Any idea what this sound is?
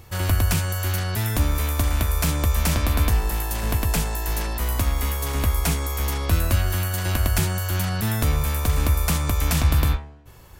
Melodic Synths
electronic, loop, music, synth